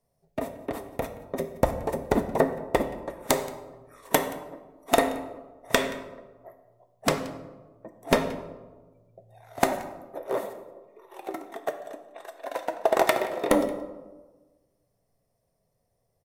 Baloon DIY Drum
Simple diy drum that I made using a baloon (:
Baloon, Drum, Drum-Kit, h5, Zoom, DIY, Drums